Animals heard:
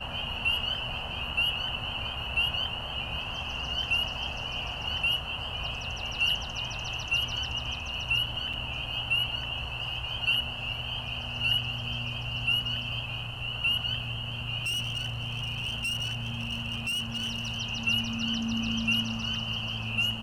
Swamp Sparrow